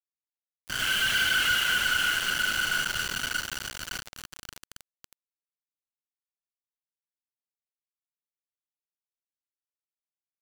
BRAAM-HIGH-3
Entirely made with a synth and post-processing fx.